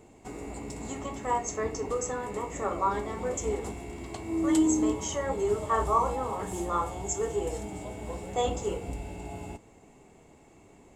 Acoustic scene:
subway